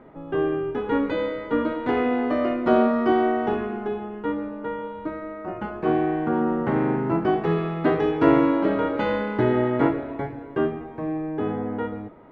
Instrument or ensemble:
solo piano